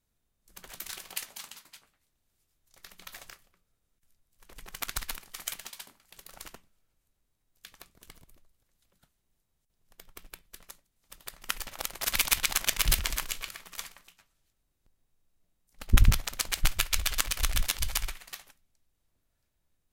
RG Birds Fly
Birds flapping wings, taking flight. Artificial.